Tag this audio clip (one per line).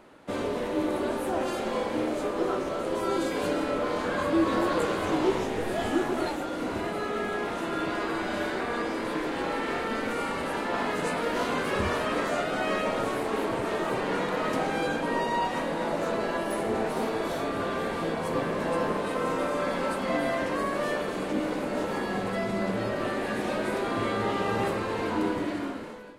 strings
theatre